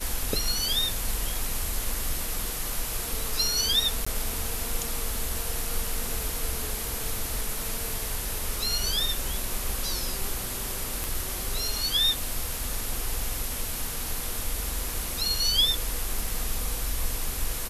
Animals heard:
Hawaii Amakihi